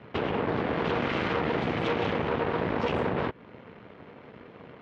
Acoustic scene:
subway